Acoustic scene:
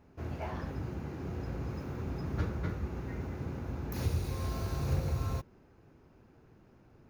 subway